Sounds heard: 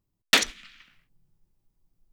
gunshot and gunfire, explosion